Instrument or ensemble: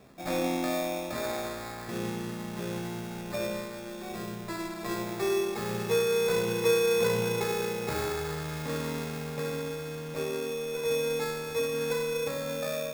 solo piano